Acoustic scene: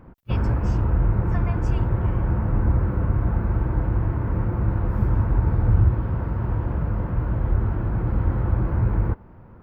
car